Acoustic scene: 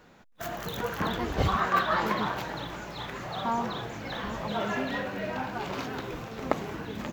park